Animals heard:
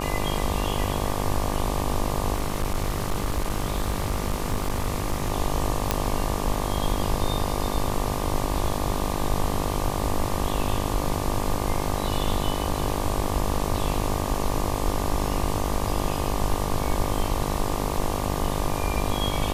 Hermit Thrush, Red-eyed Vireo